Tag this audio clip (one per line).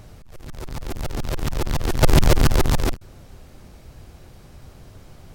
8bit
helicopter
videogame